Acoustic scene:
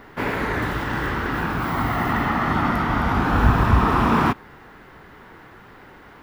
street